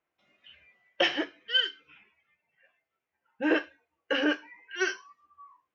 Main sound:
throat clearing